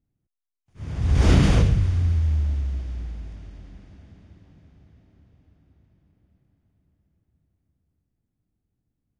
sweep form wave reverse and sub main with EQ, Reverb and saturn plugin
sound, movie-fx, wave, effect, horror, sweep, sub, jingle, sound-effect, bass-sub, soundboard, bass, fx, sweeping